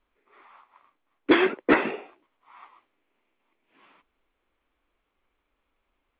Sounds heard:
cough, respiratory sounds